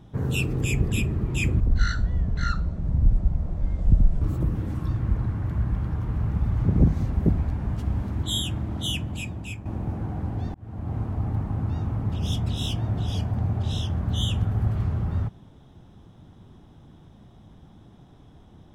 sound-aggressive bird calls at beach
Beach in Florida
beach, birds, aggressive, waves, field-recording